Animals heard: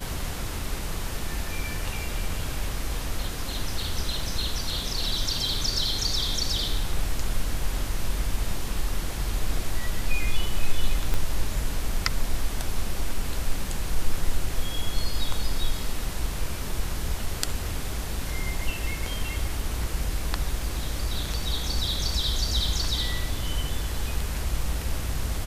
Hermit Thrush, Ovenbird